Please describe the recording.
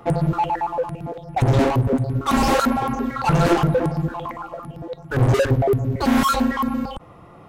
Water in the Cpu
industrial, loops, cpu, loop, fruity, robot, synthesizer, water, 64bpm